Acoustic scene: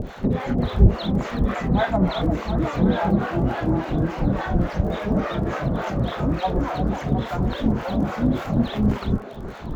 park